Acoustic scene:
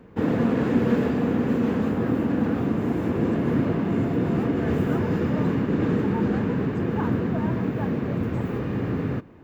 subway